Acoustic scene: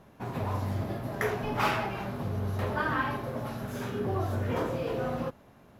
cafe